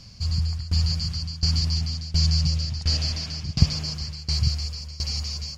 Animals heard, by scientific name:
Cicada orni